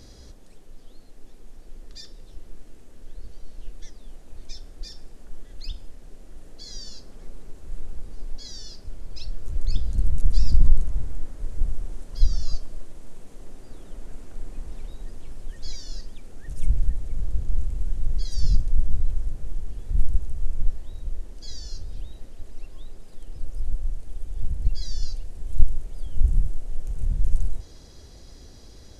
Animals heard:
Hawaii Amakihi